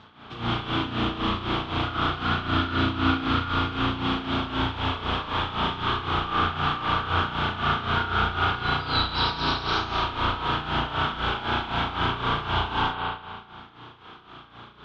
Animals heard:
American Crow, Black-throated Blue Warbler